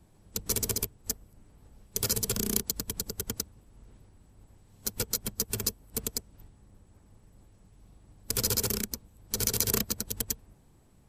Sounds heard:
camera, mechanisms